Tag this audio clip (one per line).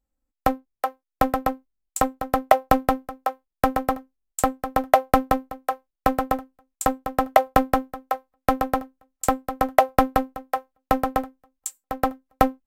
ConstructionKit
dance
electro
electronic
rhythmic